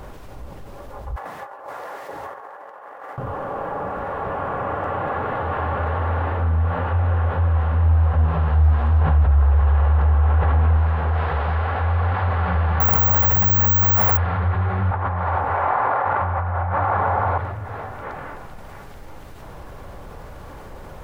KELSOT38 hydrophone slide deep resonance
Booming sound created via an avalanche on Kelso Dunes.
boom, droning, usa, kelso-dunes, dunes, singing, field-recording, sand, mojave-desert, hydrophone, musical, california